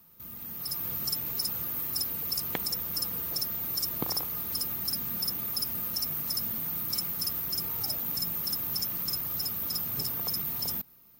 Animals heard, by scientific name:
Acheta domesticus